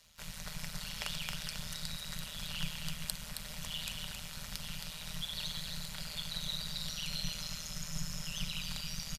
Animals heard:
Eastern Wood pewee, Red-eyed Vireo, Winter Wren